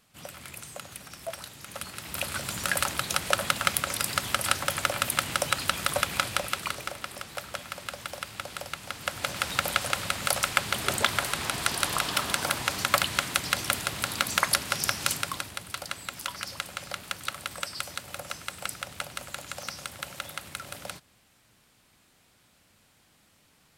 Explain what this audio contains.
The Sound of heavy rain pouring down a window.
ambience, dripping, field-recording, raindrops, drip, weather, drops, rain, rain-drops, pouring, window, raining, water